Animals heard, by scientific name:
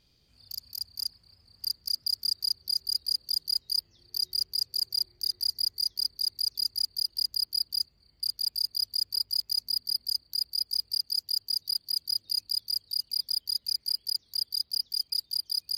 Gryllus campestris